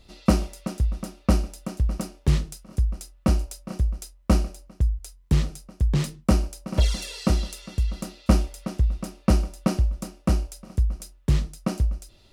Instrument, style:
drum kit, dance